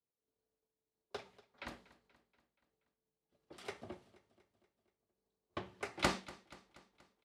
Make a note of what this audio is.
opening and closing an oven with a few variations